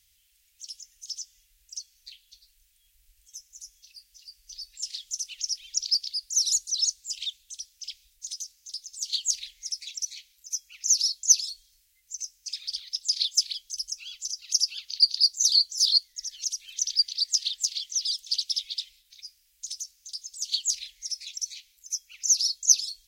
Västäräkki, laulu, kevät / A white wagtail singing, twittering in the spring on a rock
Västäräkki laulaa, visertää kivellä.
Paikka/Place: Suomi / Finland / Lohja, Retlahti
Aika/Date: 26.04.2000
Birdsong, Birds, Twitter, Bird, Yleisradio, Nature, Linnunlaulu, Soundfx, Lintu, Field-Recording, Finnish-Broadcasting-Company, Yle, Viserrys, Suomi, Spring, Wagtail, Linnut, Tehosteet, Luonto, Finland